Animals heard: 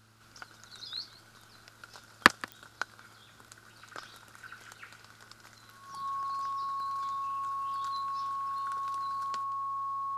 Hawaii Akepa, Omao